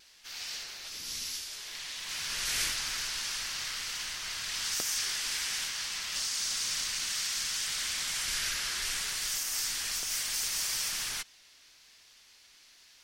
Balloon Deflate Long 3
Recorded as part of a collection of sounds created by manipulating a balloon.